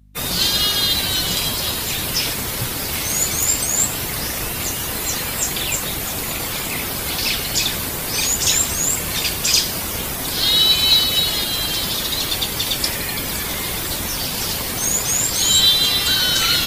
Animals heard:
Red-cheeked Cordonbleu